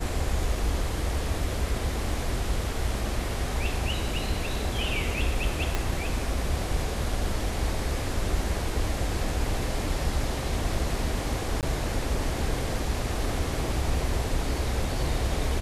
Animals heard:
Great Crested Flycatcher, Veery